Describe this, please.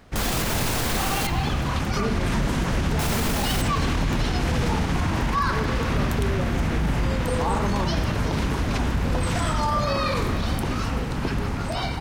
Schoolyard-Helsinki-spring
A schoolyard in suburb of Helsinki. One class has a break outside, probably agegroup in 7-9. Spring 2020, light rain almost mist, some birds and traffic. Occasional drip of rain from a tree above. Reflections from nearby buildings, faint rumble of main street in background.
Stereo AB pair Line Audio CM3 -> Tascam HD-P2 -> normalization
ext, helsinki, field-recording, atmo, kids, traffic, urban, birds, school